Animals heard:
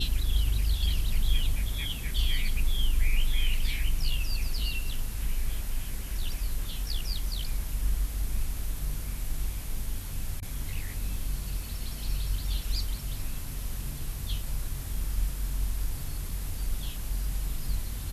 Eurasian Skylark, Hawaii Amakihi, Red-billed Leiothrix